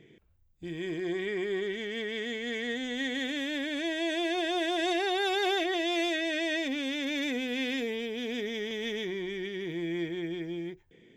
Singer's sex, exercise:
male, scales